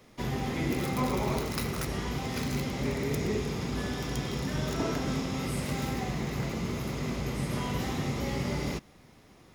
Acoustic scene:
cafe